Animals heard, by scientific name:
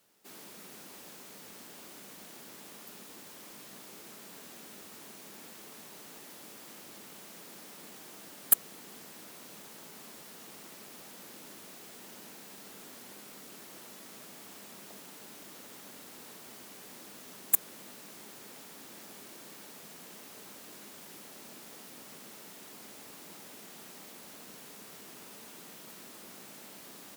Poecilimon ornatus